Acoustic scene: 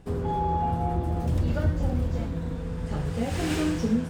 bus